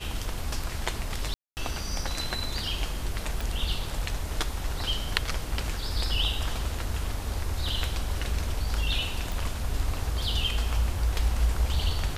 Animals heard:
Black-throated Green Warbler, Red-eyed Vireo